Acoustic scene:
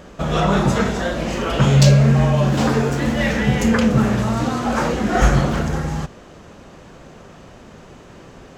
crowded indoor